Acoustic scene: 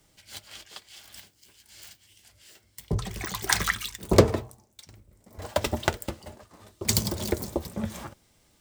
kitchen